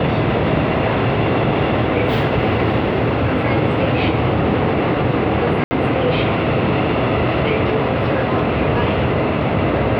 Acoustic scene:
subway